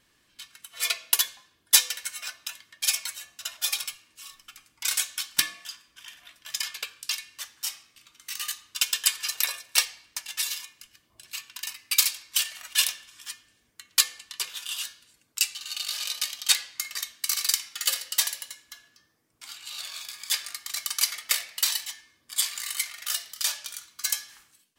Scraping a Soda Can
Metallic noises of two torn pieces of aluminum scraping against each other. The pieces were from a can of soda, and torn by hand on purpose to have more jagged and unclean edges. Variations available.